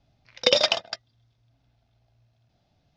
Ice Into Martini Shaker FF292
Dropping ice into martini shaker, ice hitting metal
ice, martini-shaker